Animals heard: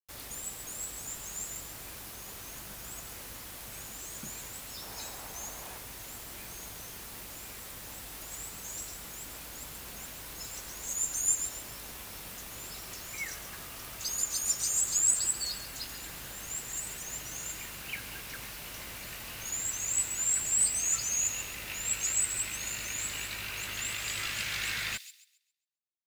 Red-cheeked Cordonbleu